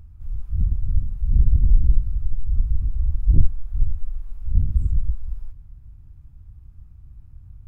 Midnight highway recorded on a Tascam digital recorder. Few cars drive by including cars, trucks, and one high performance vehicle. Also captures a dark feel and how this lonely highway still holds character.